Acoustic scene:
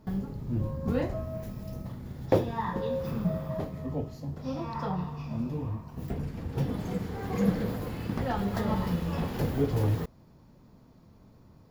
elevator